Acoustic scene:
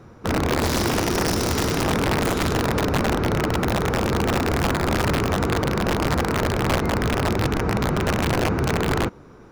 subway